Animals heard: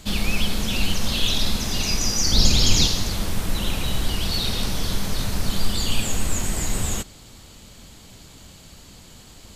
Black-and-white Warbler, Black-throated Blue Warbler, Chestnut-sided Warbler, Ovenbird, Red-eyed Vireo, Scarlet Tanager